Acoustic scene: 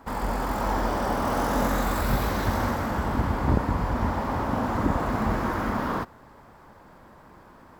street